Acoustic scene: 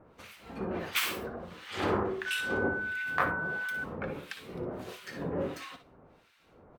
restaurant